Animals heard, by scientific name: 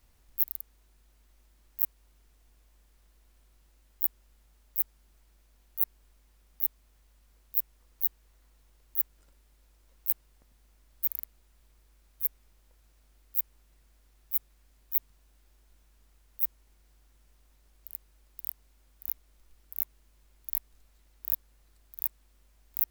Phaneroptera nana